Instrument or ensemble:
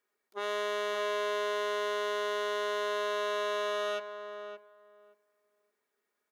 accordion